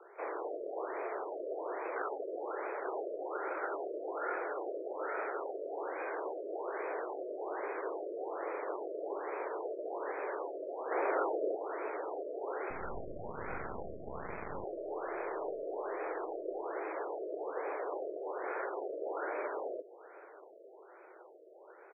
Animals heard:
Black-throated Blue Warbler, Blackburnian Warbler, Common Raven, Eastern Wood pewee, Hermit Thrush, Northern Parula, Ovenbird, Pine Warbler